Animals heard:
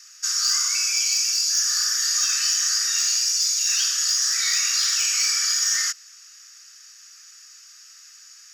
Cinereous Tinamou, Hauxwell's Thrush